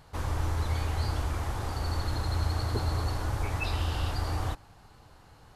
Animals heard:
Gray Catbird, Red-winged Blackbird